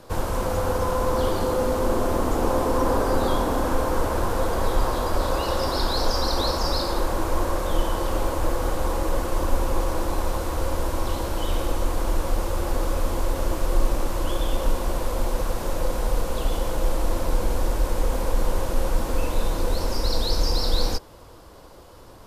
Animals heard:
Common Yellowthroat, Ovenbird, Red-eyed Vireo